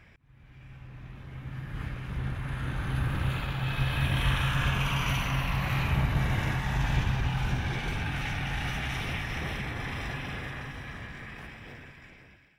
snowmobiles pull away far